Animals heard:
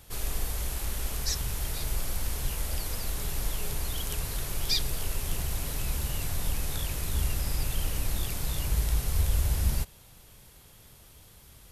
Eurasian Skylark, Hawaii Amakihi